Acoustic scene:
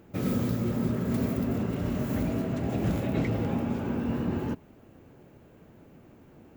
subway